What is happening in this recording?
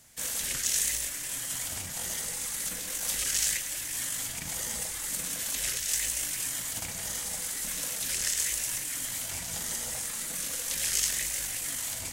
slot cars02
The sound of a small electric toy car being "driven" around a small oval of plastic track. There are two places where the two parallel slots cross each other, accounting for some of the regular "click-clack" noise.
This particular car completes 9 laps before "crashing". It sounds heavier and "looser" than the car in sample 01.
Recorded using an M-Audio Micro-Track with the stock "T" stereo mic held about 6" above the center of the oval.
1960s, ho, electric, scale, toy, slot-car